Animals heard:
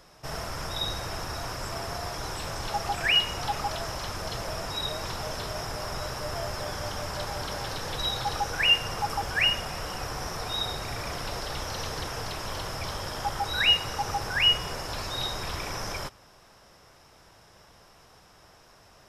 Emerald-spotted Wood-Dove, Slate-colored Boubou